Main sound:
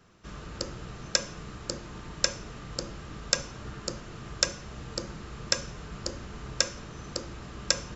valve